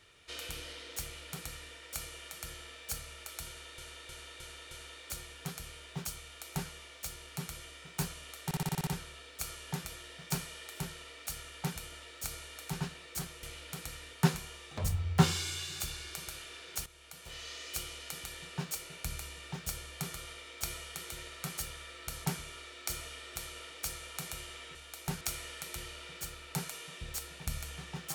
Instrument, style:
drum kit, jazz